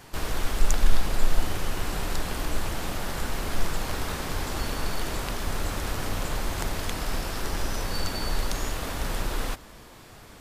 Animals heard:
Black-throated Green Warbler, Purple Finch